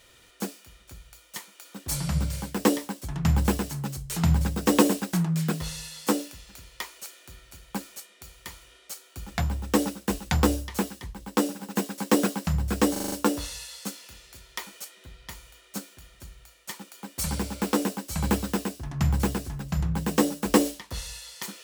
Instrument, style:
drum kit, latin